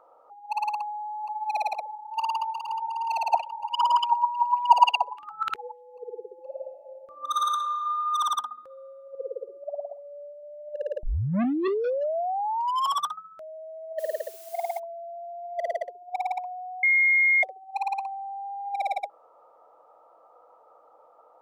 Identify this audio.
The second song is a whistle by introducing a whistle in a mono range. It join a height's progressive variation with a wahwah effect and a repeat. Then i tried to take some elevation by inserting the higher sound pieces where the sinusoidal sound variation was less variating.
This song aims to recreate the whistles of Aliens's Guns like in B Movies.